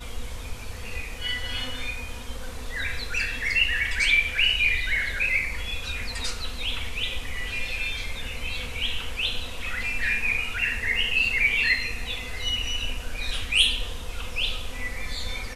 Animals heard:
Iiwi, Red-billed Leiothrix